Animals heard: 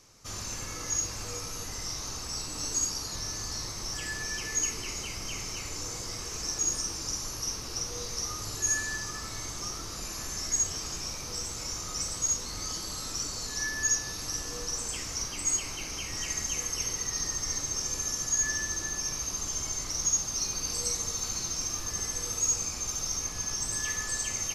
Cinereous Tinamou, Gray-fronted Dove, Hauxwell's Thrush, Undulated Tinamou, White-winged Becard